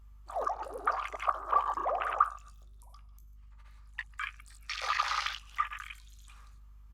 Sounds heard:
drip, liquid